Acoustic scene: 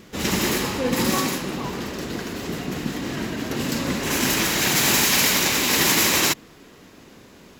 crowded indoor